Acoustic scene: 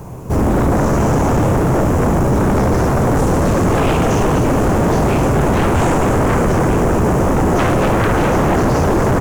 subway station